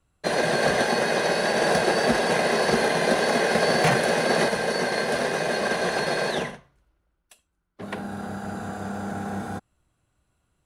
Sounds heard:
coffee machine